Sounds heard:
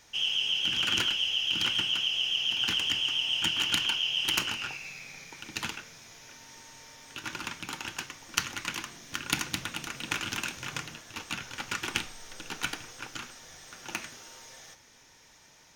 bell ringing, keyboard typing, vacuum cleaner